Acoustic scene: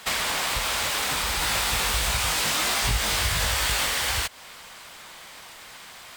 park